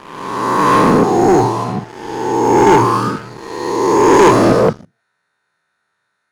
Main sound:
sneeze